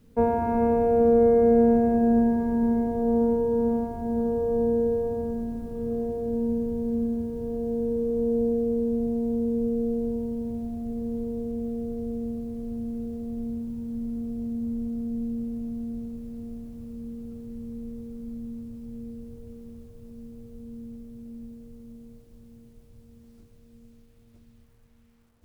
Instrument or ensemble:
grand piano